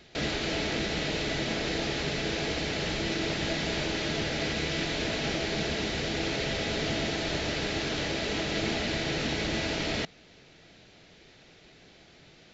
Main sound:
fan